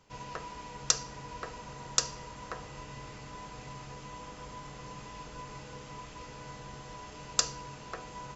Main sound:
valve